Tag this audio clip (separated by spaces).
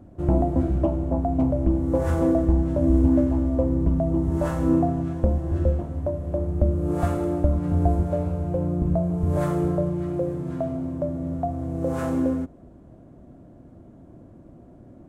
emotional chill